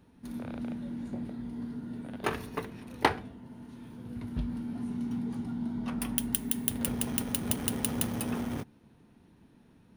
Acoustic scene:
kitchen